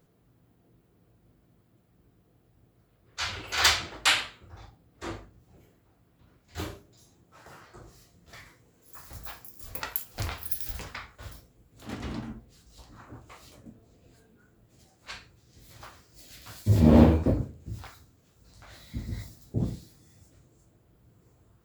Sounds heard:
door open close, footsteps, keychain